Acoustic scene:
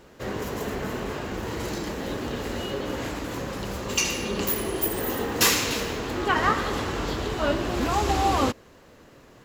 crowded indoor